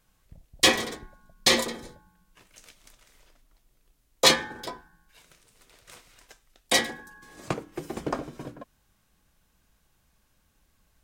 Putting food in an air fryer
Tossing some mozzarella sticks into an air fryer
cook, food, mozzarella